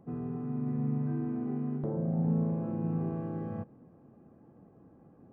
Loops -- Stargaze Movement
Loops I used for my short podcast series "Spoken Through." Made in ProTools.
quantized, loops, rhythmic